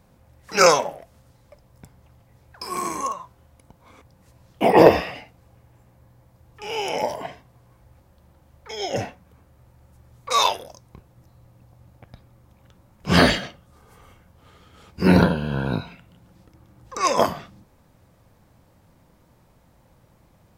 fight moans and grunts
recorded with Sennheiser 416 and h4n
mono
fight, grunts, moans